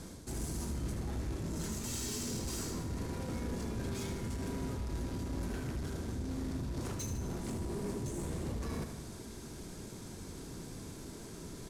Recordings from "Prater" in vienna.